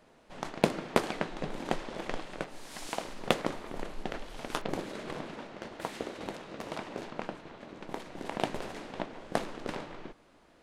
120101-001 fireworks New Year
Fireworks on New Year 2011-2012 at midnight, recorded from my balcony. Different kinds of hissing and exploding rockets and fire-crackers. Zoom H4n